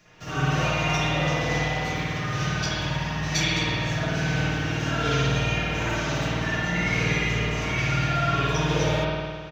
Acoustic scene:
crowded indoor